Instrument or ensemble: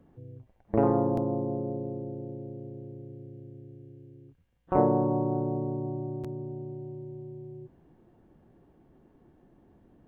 electric guitar